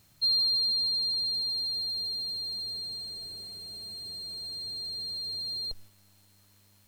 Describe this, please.
DDRM preset #14 - C8 (108) - vel 90
Single note sampled from a Deckard's Dream DIY analogue synthesizer that I built myself. Deckard's Dream (DDRM) is an 8-voice analogue synthesizer designed by Black Corporation and inspired in the classic Yamaha CS-80. The DDRM (and CS-80) is all about live performance and expressiveness via aftertouch and modulations. Therefore, sampling the notes like I did here does not make much sense and by no means makes justice to the real thing. Nevertheless, I thought it could still be useful and would be nice to share.
Synthesizer: Deckard's Dream (DDRM)
Factory preset #: 14
Note: C8
Midi note: 108
Midi velocity: 90